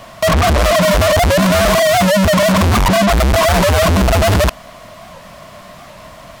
Made by importing misc files into audacity as raw data.
ouch, waow